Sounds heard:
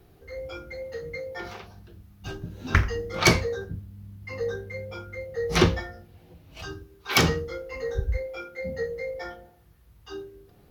door open close, phone ringing